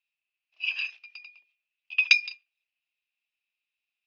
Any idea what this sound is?
Box Of Bottles Take Out FF250
A quick box slide, low scraping noise (wood), followed by glass bottles shaking and tinging with the movement. 1 high pitched ting, glass-on-glass.